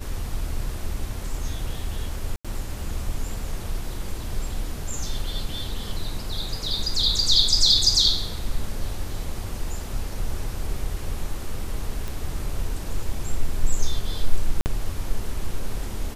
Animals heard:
Black-capped Chickadee, Ovenbird